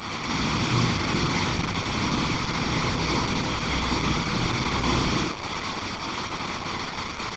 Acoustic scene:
subway